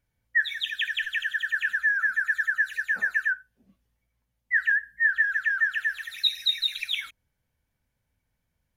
Twittering Bird Sound Effect
This is a bird effect I made using a bird whistle filled with water. Enjoy using it for any kind of use!!
noise, soundeffect, twitteringbird